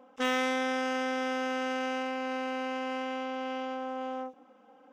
Alto Sax C4
The C4 note played on an alto sax
alto-sax, jazz, instrument, sampled-instruments, woodwind, sax, music, saxophone